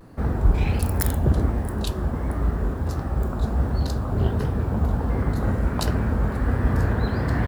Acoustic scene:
residential area